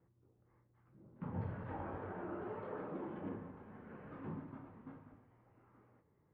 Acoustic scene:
elevator